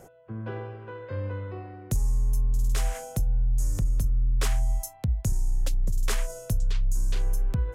Dre style rap loop
dr, dre, gangster, hip, hip-hop, hiphop, hop, loop, rap